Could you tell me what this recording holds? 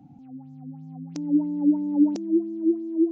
ABIDAR Dina 2022 son4
For my final sound I wanted to create a hope sound such as a person who revives, regenerates in a video game.
To create this effect I added in markers the notes DO RE MI.
I then added the distortion effect then wahwah to give tempo to the notes.
Then I used the grazouilli tone that I changed speed and echoed to give volume to the sound.
Survivor, Orchestral, VideoGame, Life, Hope